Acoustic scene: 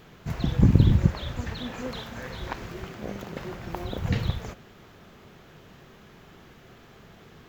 park